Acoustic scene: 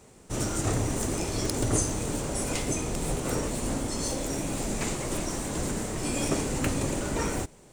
crowded indoor